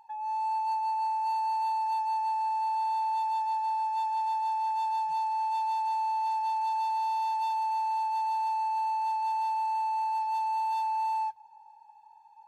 Alto Recorder A5
Quick sampling of a plastic alto recorder with vibrato. Enjoy!
Recorded with 2x Rhode NT-1A's in a dry space up close.
woodwind, plastic-recorder